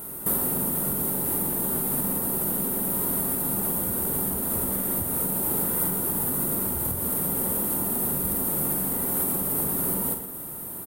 Room Tone - Empty room with AC & desktop computer running
Simple room tone recorded with my cheap android phone in an empty room, with the AC and a desktop computer running in the background.
AC, hum, room-tone, background, room-noise, ambience, room, empty, roomtones, roomtone, background-sound, desktop, computer, general-noise, ambient